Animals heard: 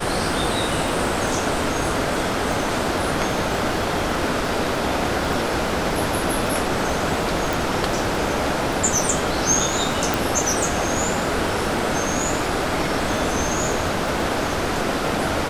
Buff-throated Saltator